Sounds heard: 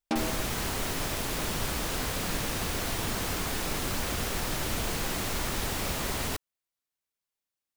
snare drum, drum, percussion, musical instrument, music